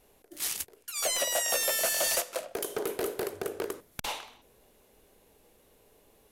Soundscape LBFR Estella et bahar
Soundscape, Labinquenais, France